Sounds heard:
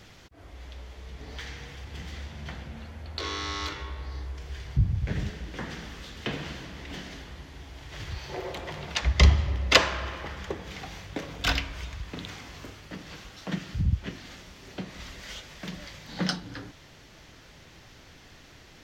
bell ringing, door open close, footsteps